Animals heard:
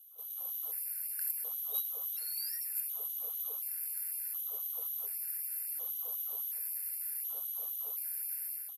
Hawaii Amakihi